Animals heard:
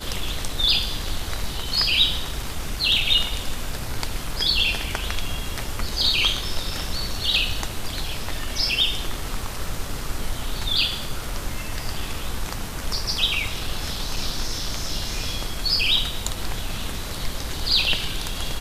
Indigo Bunting, Ovenbird, Red-eyed Vireo, Wood Thrush